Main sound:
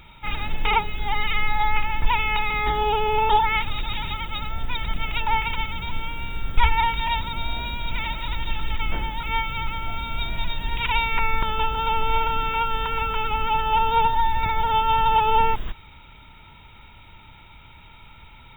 mosquito